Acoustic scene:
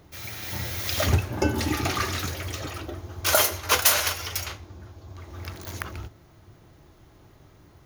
kitchen